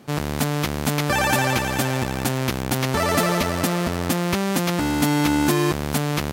Storm RG - Cool Journey
130bpm loop created for the Android game Storm RG.
space, chiptune, loop, video-game, retro, 8-bit, electro, spaceship, arcade